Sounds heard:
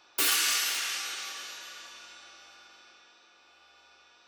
hi-hat, cymbal, percussion, musical instrument, music